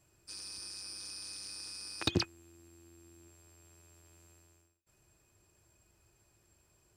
Radio Noise & Blip
some "natural" and due to hardware used radio interferences